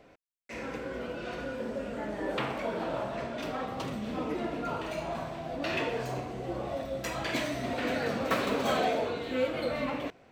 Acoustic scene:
restaurant